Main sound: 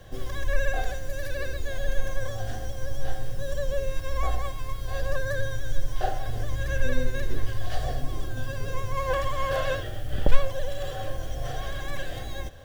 mosquito